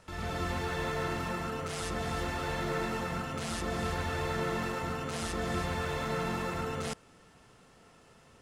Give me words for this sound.
140 sound fx 7
140 bpm dubstep sound fx
140-bpm, sound-fx